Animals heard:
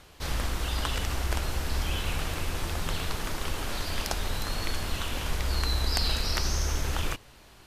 Black-throated Blue Warbler, Eastern Wood pewee, Red-eyed Vireo